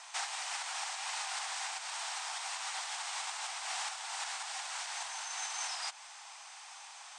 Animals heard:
Black-throated Green Warbler